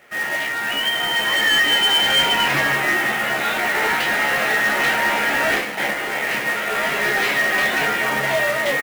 Rome San Giovanni 15ott2011 Riots
People during the riots in Piazza San Giovanni (Italy) on October 15th 2011. At the end a police truck was blocked by the crowd who rejoy and scream.
crowd, crowd-scream, field-recording, live-recording, people, riots, square-sound